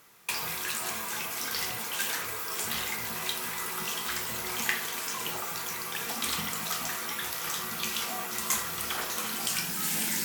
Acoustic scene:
restroom